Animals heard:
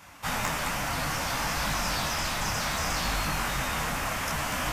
Black-capped Chickadee, Ovenbird